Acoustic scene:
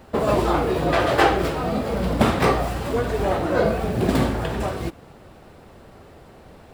crowded indoor